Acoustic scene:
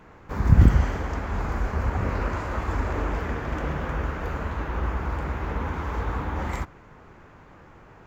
residential area